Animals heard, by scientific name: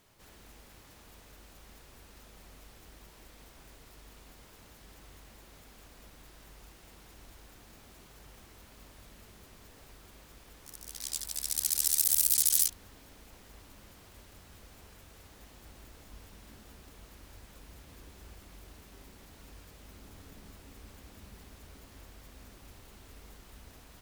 Omocestus raymondi